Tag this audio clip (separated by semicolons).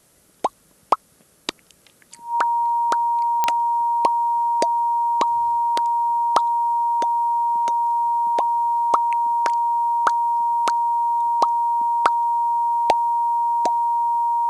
short; button; lips; click; press